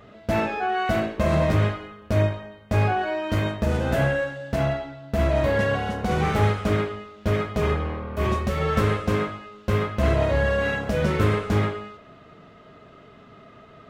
Major Morales is inspecting the regiment.